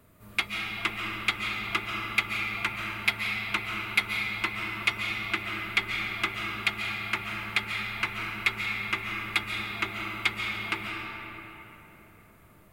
Kello käy melko nopeasti. (Gustav Becker)
Paikka/Place: Suomi / Finland / Nummela
Aika/Date: 23.05.1992